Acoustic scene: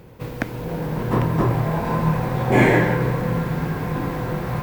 elevator